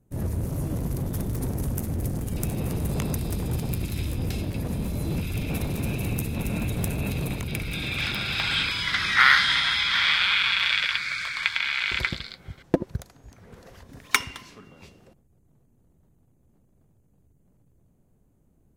Soundtrack made by parents and children for the workshop “Caçadors de sons” at the Joan Miró Foundation in Barcelona.
Composició realitzada per pares, mares i fills, per el taller ‘Caçadors de sons’ a la Fundació Joan Miró de Barcelona.